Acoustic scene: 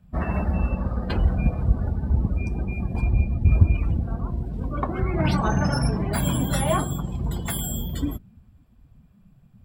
residential area